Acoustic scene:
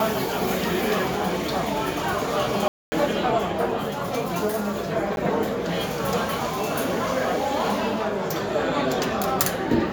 cafe